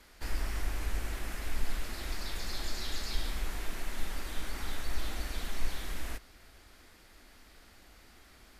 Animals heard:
Ovenbird